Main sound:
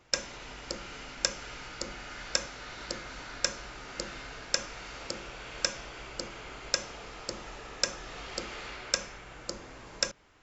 valve